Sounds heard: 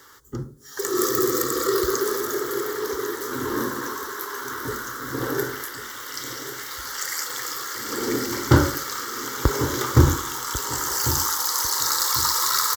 running water, wardrobe drawer open close